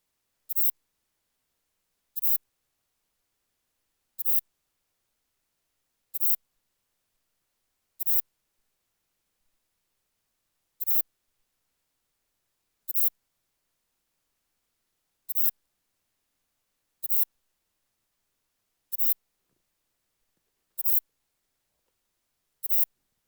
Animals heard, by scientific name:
Ephippiger ephippiger